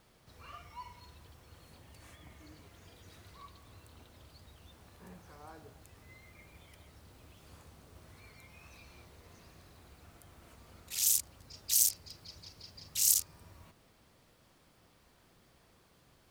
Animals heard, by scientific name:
Chorthippus brunneus